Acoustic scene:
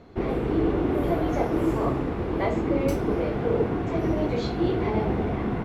subway